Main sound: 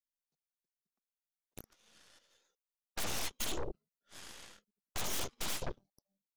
cough